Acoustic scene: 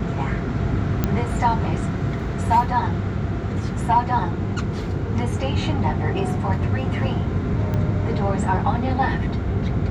subway